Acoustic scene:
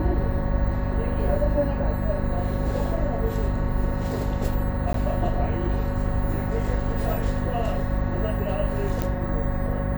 bus